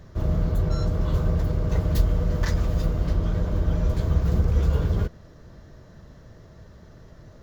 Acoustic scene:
bus